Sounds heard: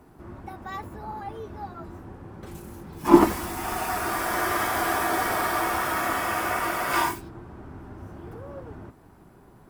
toilet flush, domestic sounds and home sounds